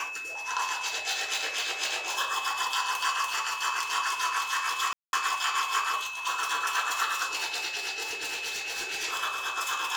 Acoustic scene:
restroom